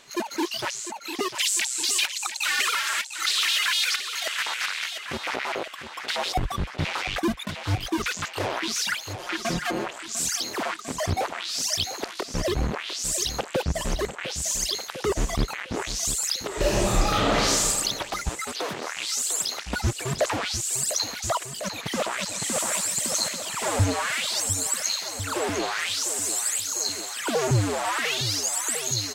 blake pad 2-97
This is part of a series of experimental synthesized tracks I created using a Korg Kaoss Pad. Performed and recorded in a single, real-time situation and presented here with no added post-production.
The KAOSS PAD lets you control the effect entirely from the touch-pad in realtime. Different effect parameters are assigned to the X-axis and Y-axis of the touch-pad and can be controlled simultaneously, meaning that you can vary the delay time and the feedback at the same time, or simultaneously change the cutoff and resonance of a filter. This means that complex effect operations that otherwise would require two hands on a conventional knob-based controller can be performed easily and intuitively with just one hand. It’s also easy to apply complex effects by rubbing or tapping the pad with your fingertip as though you were playing a musical instrument.
electronics, space